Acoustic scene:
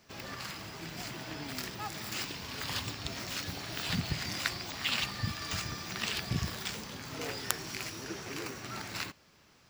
park